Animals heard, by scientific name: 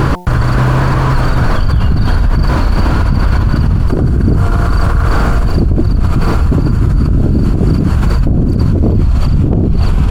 Gryllus campestris